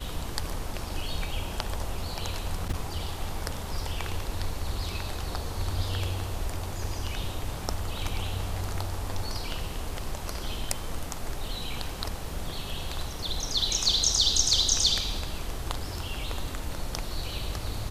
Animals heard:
Ovenbird, Red-eyed Vireo